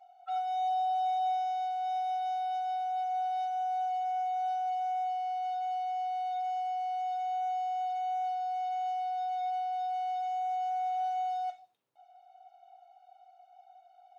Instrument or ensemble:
baroque soprano recorder